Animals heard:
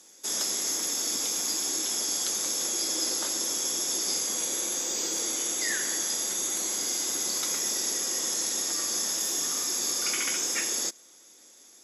Buff-throated Woodcreeper, Collared Forest-Falcon, unidentified bird